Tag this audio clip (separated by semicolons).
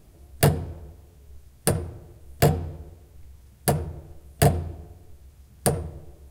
clock; time